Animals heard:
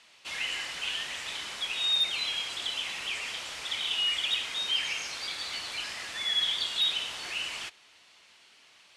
American Robin, Hermit Thrush, Hermit Warbler